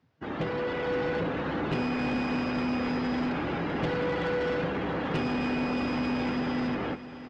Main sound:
slide rail